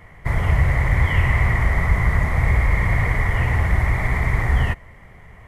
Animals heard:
Veery